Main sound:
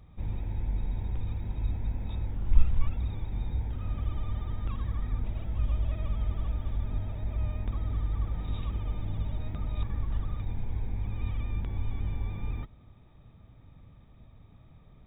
mosquito